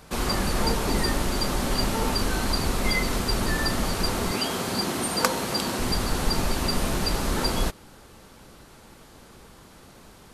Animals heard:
Yellow-backed Oriole